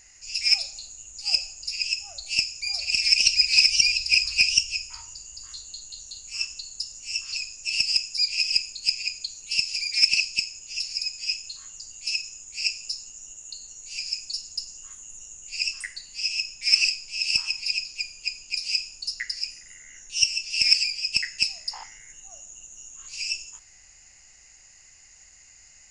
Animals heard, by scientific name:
Dendropsophus minutus, Dendropsophus nanus, Physalaemus cuvieri, Scinax fuscovarius